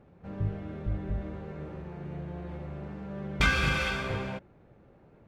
muvibeat5 130BPM
made with vst instruments
ambience, ambient, atmosphere, background, background-sound, beat, cinematic, dark, deep, drama, dramatic, drone, film, hollywood, horror, mood, movie, music, pad, scary, sci-fi, soundscape, spooky, suspense, thrill, thriller, trailer